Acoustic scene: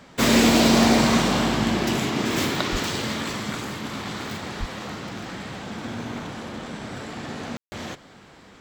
street